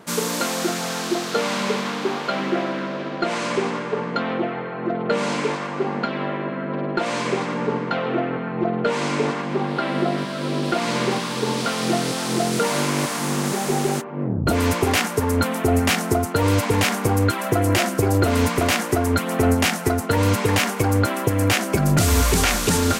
This track was created using Fl Studio 20
BPM 128
KEY F major
Celesta, Dance, EDM, Electro, E-piano, Hawaii, House, Kalimba, Mood, Ocean, Sea, Summer, Tropical